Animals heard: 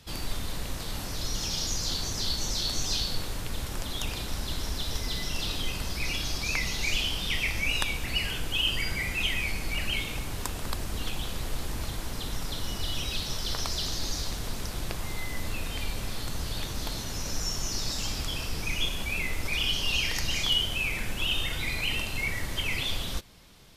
Black-throated Blue Warbler, Chestnut-sided Warbler, Hermit Thrush, Northern Parula, Ovenbird, Red-eyed Vireo, Rose-breasted Grosbeak